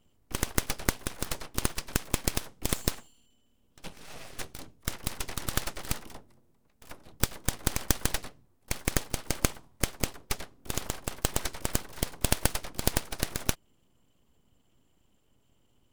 loading a typewriter with paper and typing a few lines of gibberish.
recorded with rode podmic.